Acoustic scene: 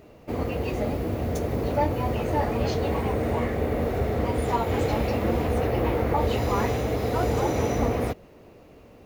subway